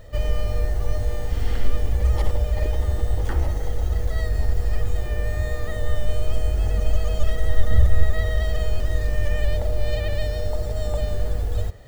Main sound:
mosquito